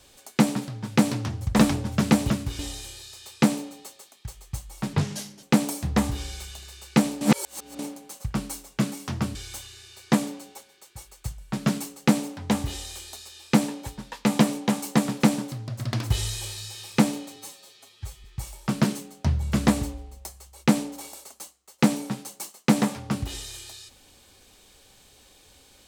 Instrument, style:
drum kit, rock